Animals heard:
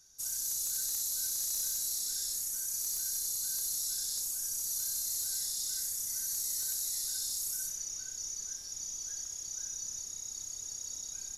Amazonian Trogon, Black-faced Antthrush, Goeldi's Antbird, unidentified bird